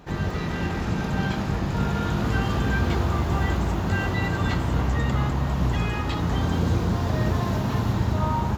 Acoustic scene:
street